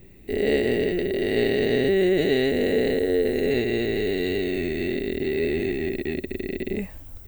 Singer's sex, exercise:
female, arpeggios